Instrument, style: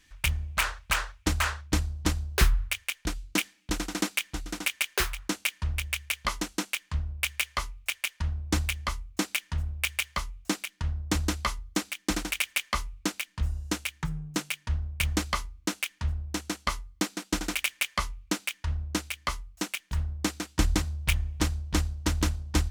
drum kit, latin